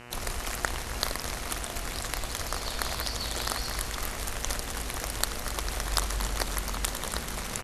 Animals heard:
Common Yellowthroat